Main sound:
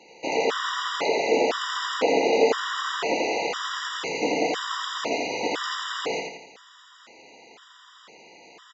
pump